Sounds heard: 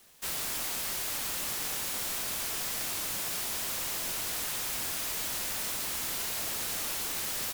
water